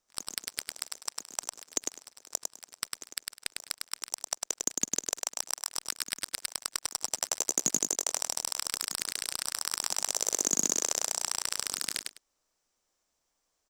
synthetic, cricket-like sounds/atmo made with my reaktor-ensemble "RmCricket"
atmosphere, glitch, clicks, cricket, ambient, synthetic